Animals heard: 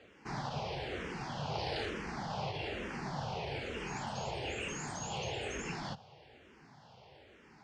Black-and-white Warbler, Red-eyed Vireo, Scarlet Tanager